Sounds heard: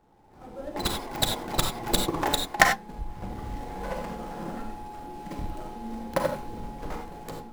mechanisms